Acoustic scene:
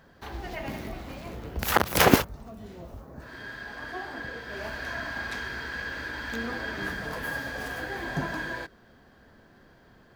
crowded indoor